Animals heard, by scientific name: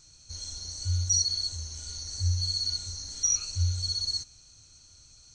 Boana albomarginata, Scinax alter